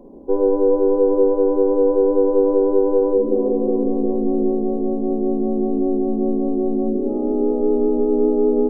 Light Pad 1
1/15 in a light pads collection I've pieced together. This one is airy, light, and a bit surreal.
light-pad, space, pad, heavenly